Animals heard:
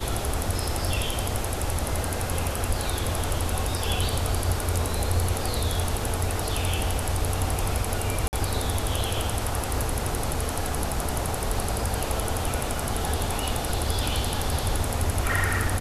Red-bellied Woodpecker, Red-eyed Vireo, Red-winged Blackbird